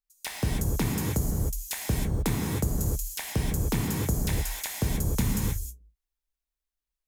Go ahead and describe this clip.
Wheaky 1 - 82BPM
A wheaky drum loop perfect for modern zouk music. Made with FL Studio (82 BPM).
drum, zouk, beat, loop